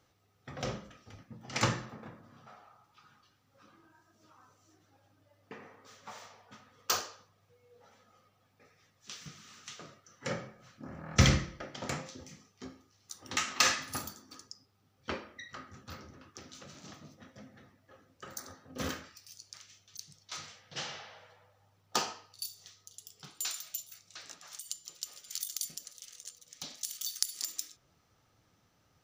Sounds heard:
door open close, footsteps, keychain, light switch